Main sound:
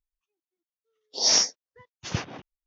sniff